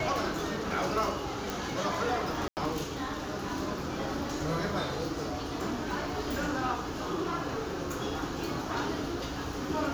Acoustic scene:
restaurant